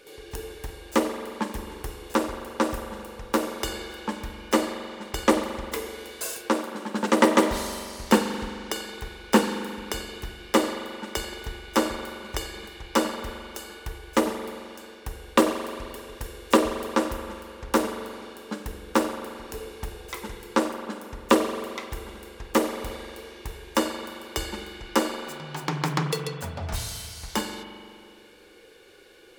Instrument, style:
drum kit, funk